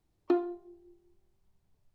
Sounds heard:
bowed string instrument, musical instrument, music